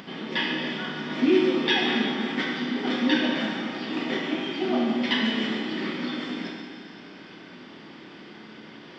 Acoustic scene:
park